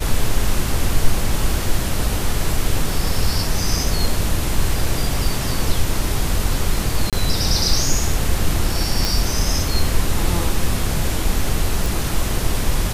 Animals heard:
Black-throated Blue Warbler, Black-throated Green Warbler, Yellow-rumped Warbler